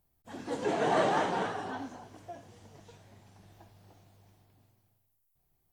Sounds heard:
crowd, laughter, human group actions, human voice